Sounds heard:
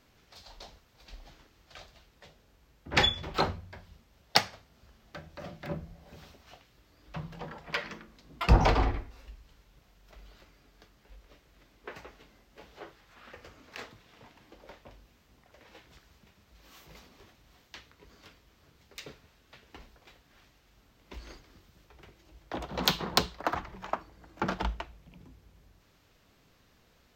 door open close, footsteps, light switch, window open close